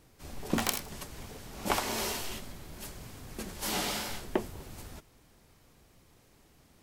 wood 02b socks shuffle
Shuffling on a wooden floor: socks. Recorded with a ZOOM H2 in a basement of a house: a large wooden table placed on a carpet over concrete. Normalized with Audacity.